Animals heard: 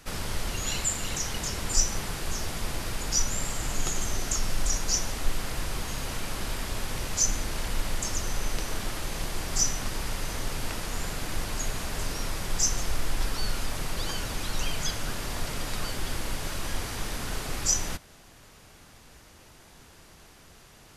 Rufous-capped Warbler